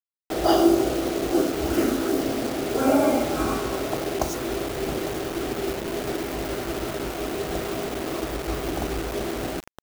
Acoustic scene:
elevator